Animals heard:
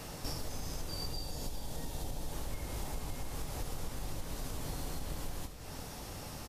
Black-throated Green Warbler, Blue Jay